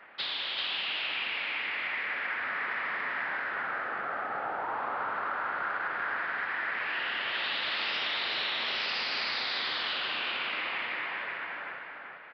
Sound created for the Earth+Wind+Fire+Water contest
Recorded from a dusty synth sound, the Juno 106 (patch B58).
I have played a little melody inspired by a song from a band very related to the contest :)
The sound was then processed by a high end reverb.
The result is a synthetic sound of wind.
Wind = a melody in a vintage synth